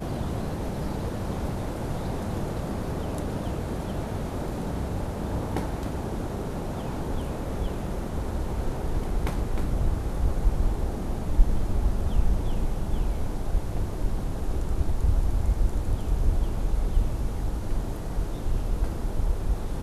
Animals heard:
Northern Cardinal